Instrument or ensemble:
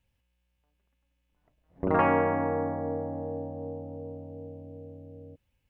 electric guitar